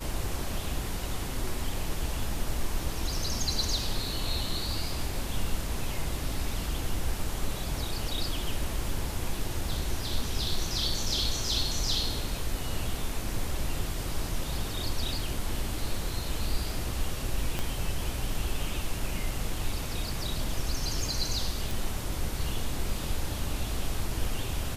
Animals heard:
Black-throated Blue Warbler, Chestnut-sided Warbler, Mourning Warbler, Ovenbird, Red-eyed Vireo